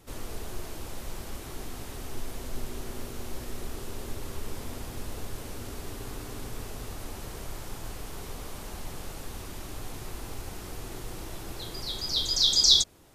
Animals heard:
Ovenbird